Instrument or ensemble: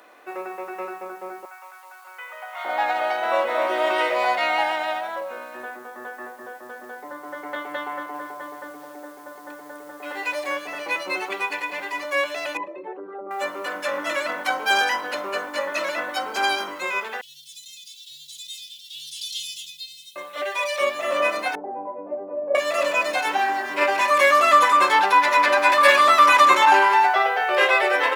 accompanied violin